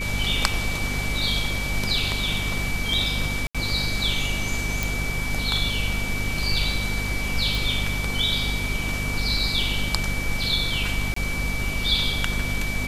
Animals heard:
Black-and-white Warbler, Blue-headed Vireo